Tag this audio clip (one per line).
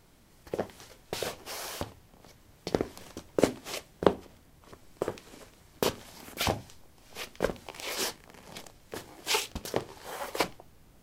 footstep
footsteps
step
steps
walk
walking